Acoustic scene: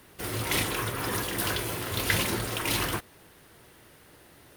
kitchen